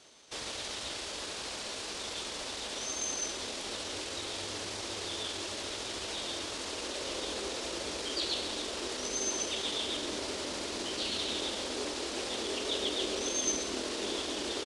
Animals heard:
American Goldfinch, Cedar Waxwing